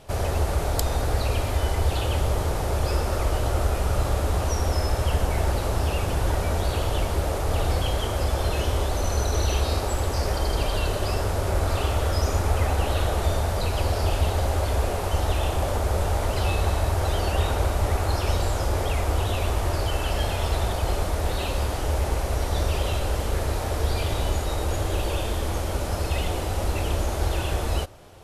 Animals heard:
Song Sparrow, unidentified bird